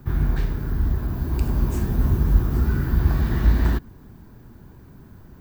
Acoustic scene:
residential area